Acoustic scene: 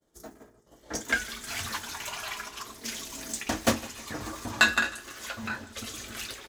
kitchen